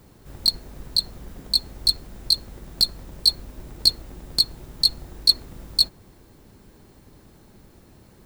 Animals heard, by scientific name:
Loxoblemmus arietulus